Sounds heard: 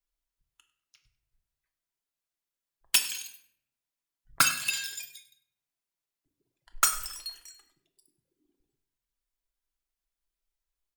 shatter, glass